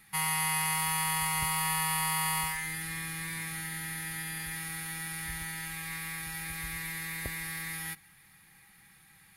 Small electronic motor
electronics, motor, servo